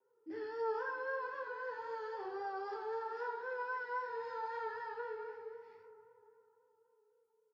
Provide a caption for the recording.
Airy female vocal, no lyrics, just "ahhh" like a dentist visit turned weird. The clip preview might have squeaks and sound crappy, but the download is high quality and squeak free.
Recorded using Ardour with the UA4FX interface and the the t.bone sct 2000 mic.
You are welcome to use them in any project (music, video, art, interpretive dance, etc.).
The original song was made using 4/4 time at 125BPM
125bpm, female-vocal